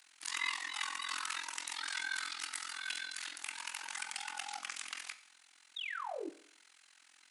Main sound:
clapping